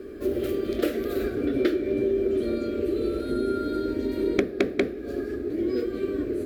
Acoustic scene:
cafe